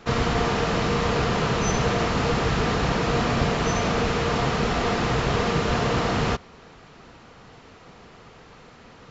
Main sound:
fan